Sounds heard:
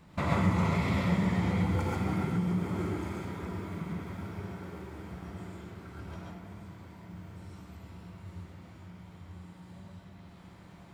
vehicle